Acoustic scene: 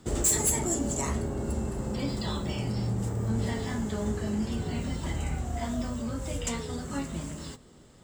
bus